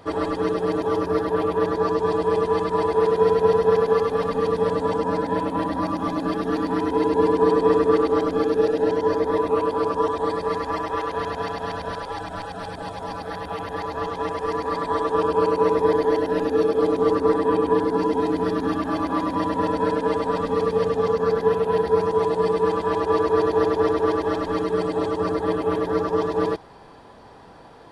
Alien Reality warping machine
My voice saying most of the word "world" taken from something else that I had been playing around with, each channel run through a process of Goldwave's mechanize effect, low-pass filter, and mechanize again with a different frequency in each channel to create a single sideband effect. Then ran it through pitch change with low fft, different pitch in each channel, to add more odd frequencies to my voice, then blended the channels together with through-the-skull effect, and finally snipped that bit out of the whole file and pasted several times. Then used Goldwave's reverb, and then through the skull again on the new file, used Audacity's phaser and a touch of wawa from ValhallaFreqEcho.
alien, drone, futuristic, jump-drive, phasing, reality-warping, science-fiction, sci-fi, scifi, space, spaceship, space-time, warp-drive